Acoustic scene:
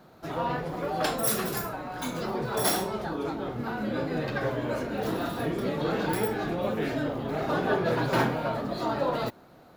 restaurant